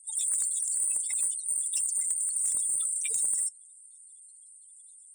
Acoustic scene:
kitchen